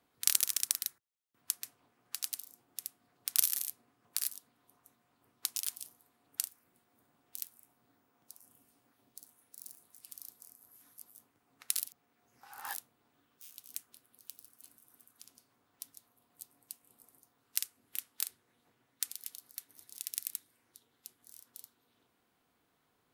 CRT Screen Static Sparks
Me rubbing my hand on a medium-sized, powered-on CRT television, producing static-electricity sparks.
Noise-reduced. Trimmed to remove dead air and unusable audio. Notch filtered at 15660Hz to remove the CRT whine, then high-pass filtered (48dB) at 100Hz to remove handling noise (additional HPF'ing may be possible, depending on which part you end up using).
Recorded with handheld ZOOM H1 several inches/centimeters away from the screen.
electric, electrical, electricity, quiet, small, spark, sparks